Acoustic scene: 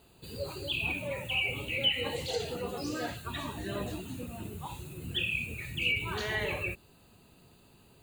park